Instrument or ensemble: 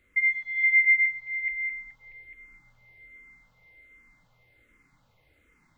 tubular glockenspiel